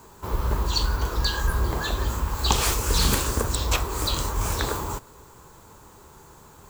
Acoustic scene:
park